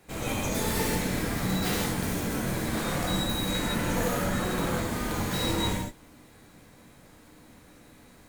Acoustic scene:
subway station